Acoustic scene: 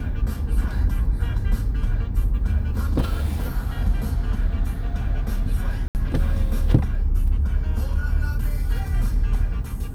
car